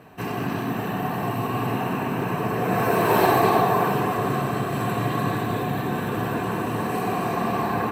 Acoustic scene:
street